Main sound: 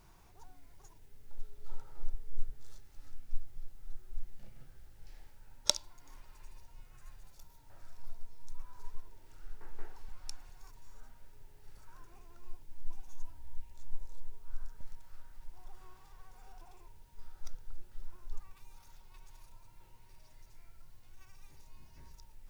mosquito